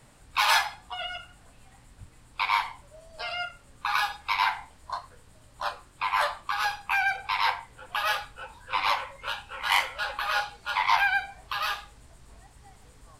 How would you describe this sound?
Flamingo Calls, Ensemble, A
Audio of a group of American Flamingos calling at the Jacksonville Zoo in Florida. There were about 20 of them. I've removed a large amount of noise that was present. A child can be heard screaming at the beginning.
An example of how you might credit is by putting this in the description/credits:
The sound was recorded using a "H1 Zoom recorder" on 22nd August 2017.
american, bird, call, calls, ensemble, flamingo, group